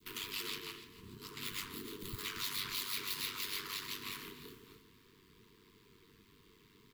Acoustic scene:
restroom